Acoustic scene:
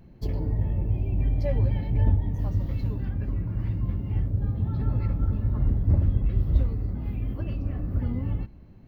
car